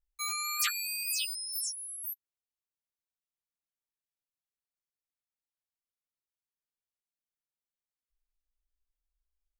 asceninding weirdness
sci-fi, odd, science, fi, weird, fiction, sci